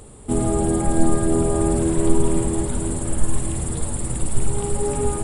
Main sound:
shout